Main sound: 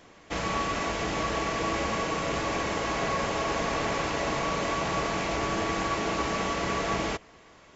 fan